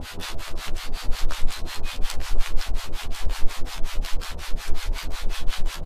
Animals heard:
Eastern Wood pewee